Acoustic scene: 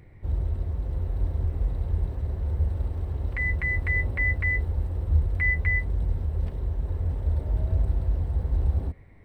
car